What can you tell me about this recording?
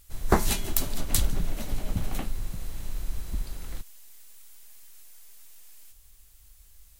RG Alien Drink
A drink being prepared, which features: ice, the glass, stirring, pouring, liquid sounds.
drink, drink-prepare, kitchen, liquid